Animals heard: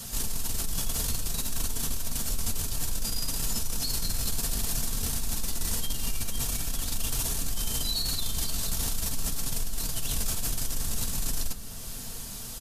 Hermit Thrush, Red-eyed Vireo, Unknown